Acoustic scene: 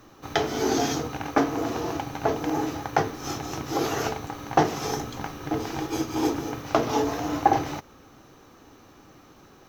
kitchen